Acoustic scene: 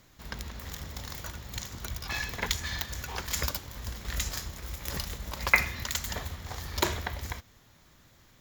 park